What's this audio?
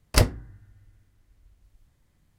closing washing machine 06
The sound of closing the door from a washing machine.
ambient, bathroom, closing, closing-laundry-dryer, closing-tumble-dryer, closing-washing-machine, clothes, door, field-recording, furniture, home, laundry-dryer, stereo, tumble-dryer, washing-machine